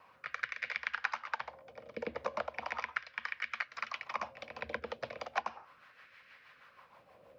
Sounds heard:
keyboard typing